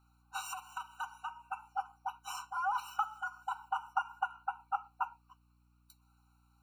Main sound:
laughter